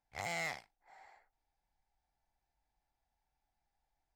Squeaky pig dog toy single snort snorting grunt squeak oink (24)
One of a series of recordings of a squeaky rubber dog toy pig being squeazed so it grunts
rubber, squeak, plastic, squark, toy, dog